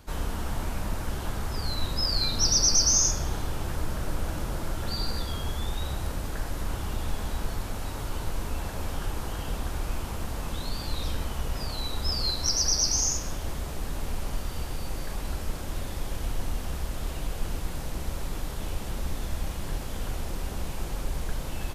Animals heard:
Black-throated Blue Warbler, Black-throated Green Warbler, Eastern Wood pewee, Hermit Thrush, Scarlet Tanager